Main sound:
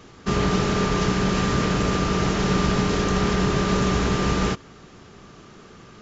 pump